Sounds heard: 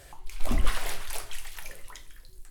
bathtub (filling or washing), water, splash and splatter, liquid, domestic sounds and home sounds